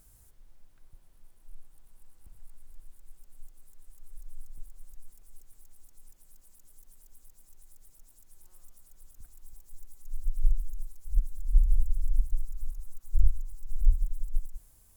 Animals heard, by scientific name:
Chorthippus apricarius